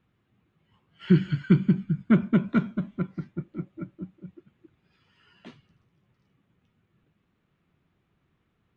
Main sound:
laughter